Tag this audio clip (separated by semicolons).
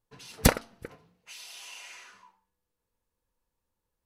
pressure; one-shot; billeter-klunz; power-hammer; metalwork; 1bar; tools; exhaust-vent; crafts; labor; 80bpm; machine; motor; air; work; forging; blacksmith